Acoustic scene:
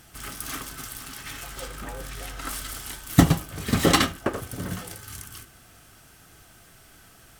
kitchen